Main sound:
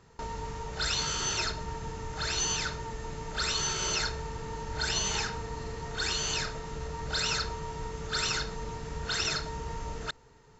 slide rail